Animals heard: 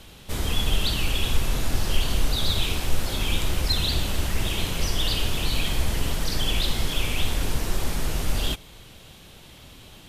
Red-eyed Vireo